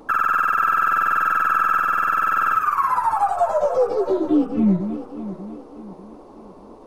Flying Car - Full Stop Fly
AUDACITY
For left channel:
- Cut silence before (0.000s to 0.046s), middle (0.096 to 0.228), and after (0.301 to 0.449) sound
- Cut middle part 0.130 to 0.600
- Effect→Change Speed
Speed Multiplier: 0.800
Percent Change: –20.000
- Effect→Equalization
(18 dB; 20 Hz)
(18 dB; 800 Hz)
(–18 dB; 2000 Hz
(–26 dB; 11 000 Hz)
- Effect→Change Speed
Speed Multiplier: 1.700
Percent Change: 70.0000
- Effect→Repeat…
Number of repeats add: 70 (50 for fly, 20 for stop fly)
Select repeats 30 to 50 (2.464s - 3.431s)
- Effect→Sliding Time Scale/Pitch Shift
Initial Temp Change: 0%
Final Tempo Change: –50%
Initial Pitch Shift: 0%
Final Pitch Shift: –50%
- Effect→Sliding Time Scale/Pitch Shift
Initial Temp Change: 0%
Final Tempo Change: –50%
Initial Pitch Shift: 0%
Final Pitch Shift: –50%
- Effect→Sliding Time Scale/Pitch Shift
Initial Temp Change: 0%
Final Tempo Change: –50%
Initial Pitch Shift: 0%
Final Pitch Shift: –50%
For right channel:
- Tracks→Add New→Mono Track
- Copy left track and paste at 0.010 s